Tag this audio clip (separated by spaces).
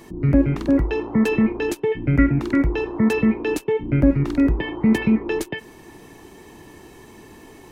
audio-library background-music download-background-music download-free-music download-music electronic-music free-music free-music-download free-music-to-use free-vlogging-music loops music music-for-videos music-for-vlog music-loops prism sbt syntheticbiocybertechnology vlog vlogger-music vlogging-music vlog-music